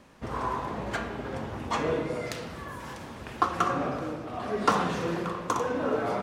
Tornado Gym guys working out arabic voices and weights clang roomy4 small perspective Gaza 2016
arabic, guys, gym, out, weights, working